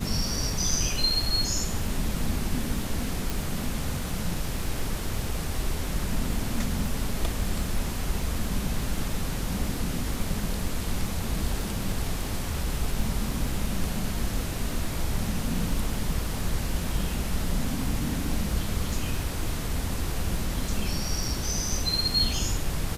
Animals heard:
Black-throated Green Warbler, Red-eyed Vireo